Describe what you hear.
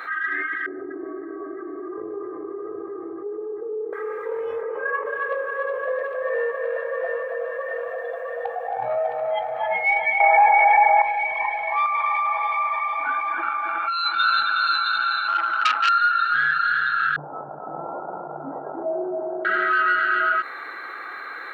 Samurai Jugular - 34
A samurai at your jugular! Weird sound effects I made that you can have, too.
effect, sound, trippy, sci-fi, time, dilation, high-pitched, sfx, sweetener, experimental, spacey